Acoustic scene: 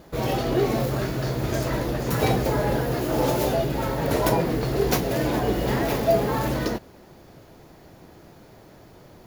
crowded indoor